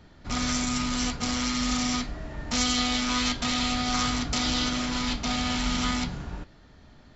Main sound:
slide rail